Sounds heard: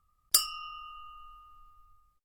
chink and clink, glass